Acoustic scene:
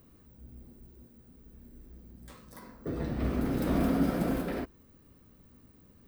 elevator